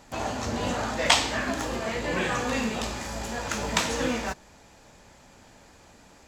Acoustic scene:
cafe